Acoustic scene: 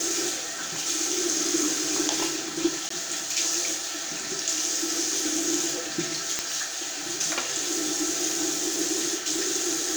restroom